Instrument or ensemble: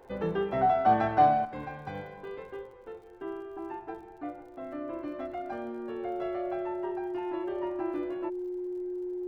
solo piano